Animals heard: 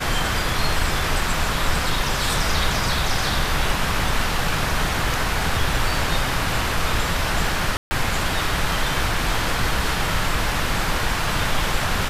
Hermit Thrush, Ovenbird